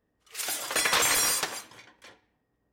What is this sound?
Metal Clatter 2
various metal items
metallic, impact, metal, clatter